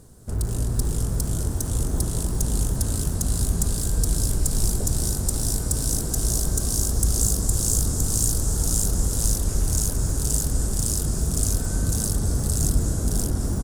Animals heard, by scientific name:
Chorthippus mollis